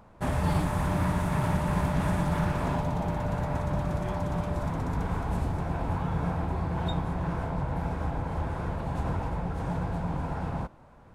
interior train underground metro subway enters station, bridge, cutting, tunnel
moving, above-ground, overground, subway, tunnel, travel, railway-bridge, rail-bridge, travelling, metro, cutting, light-rail, train, tube, station, interior, field-recording, underground